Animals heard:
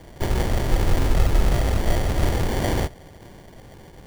Canada Goose, Tufted Titmouse